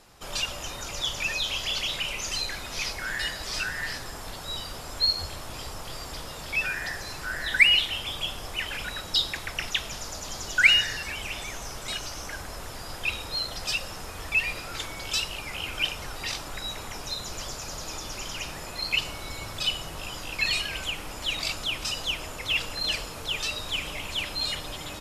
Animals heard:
Black-backed Puffback, Fork-tailed Drongo, Slate-colored Boubou